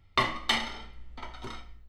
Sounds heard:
dishes and pots and pans, domestic sounds and home sounds